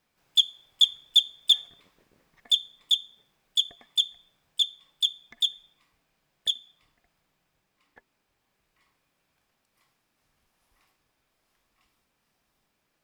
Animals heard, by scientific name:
Eugryllodes escalerae